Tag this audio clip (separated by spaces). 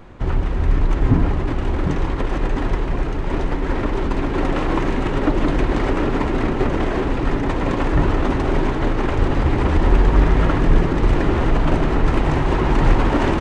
cars drop Pozna drip dripping drops traffic Poland fieldrecording rain